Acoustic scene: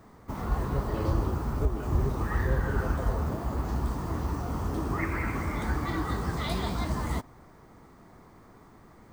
park